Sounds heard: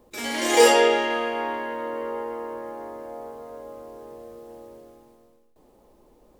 harp, musical instrument, music